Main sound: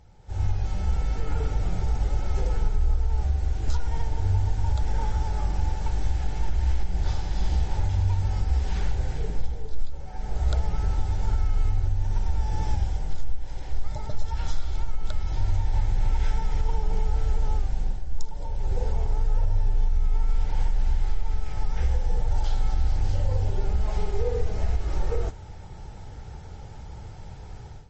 mosquito